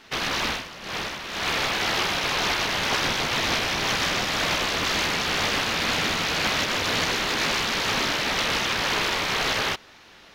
Modular Noise Bits Raw File
This is the raw noise file from which the other samples were cut from. It was made in Glitchmachines Quadrant, a virtual modular plugin.
experimental, sound-design, noise